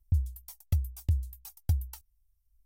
track12drum
part of kicks set
drum, electronica, trance, kick